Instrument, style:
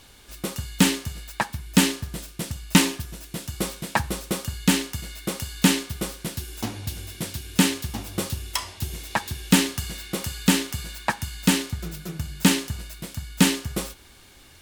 drum kit, afrocuban